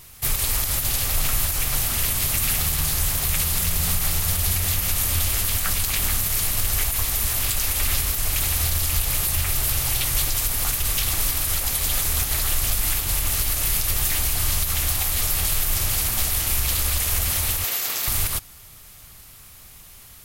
Rainy Day with Various Birds
Here is a rainy day version with what sounds like blue jays and other birds including crows in the background. Recorded on the back porch with rain falling off eaves in a spectacular sound clip via a Tascam DR-05.
blue, crows, day, eaves, jays, porch, rainy